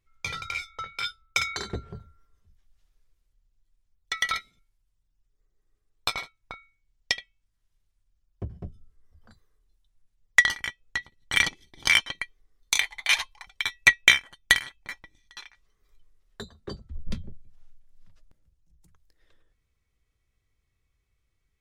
I recorded the sound of some bottles clinking together for a project I'm working on, and thought someone else might find it useful too!